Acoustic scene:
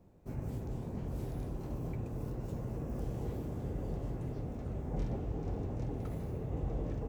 subway